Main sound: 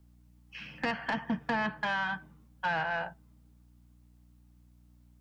laughter